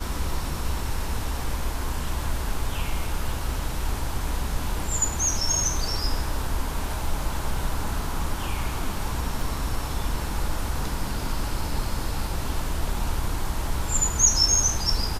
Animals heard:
Brown Creeper, Dark-eyed Junco, Pine Warbler, Veery